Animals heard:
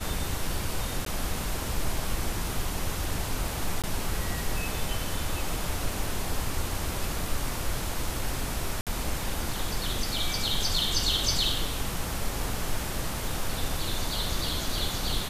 Hermit Thrush, Ovenbird